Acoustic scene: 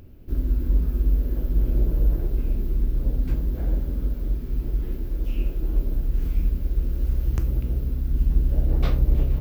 elevator